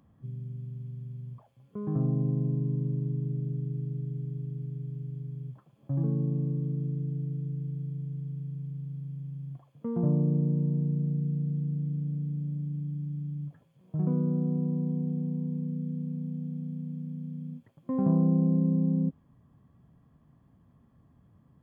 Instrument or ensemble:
electric guitar